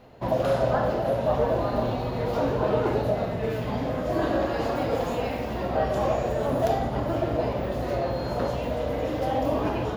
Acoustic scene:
subway station